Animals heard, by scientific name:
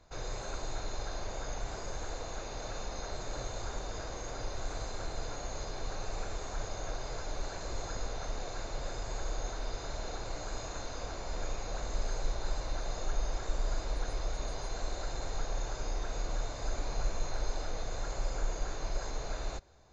Leptodactylus notoaktites